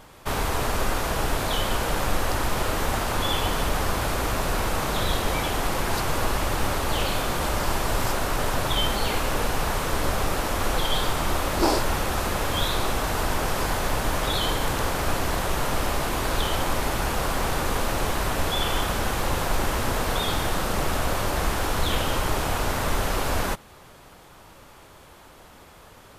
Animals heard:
Blue-headed Vireo